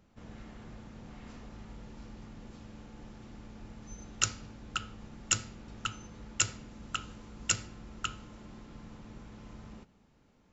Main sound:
valve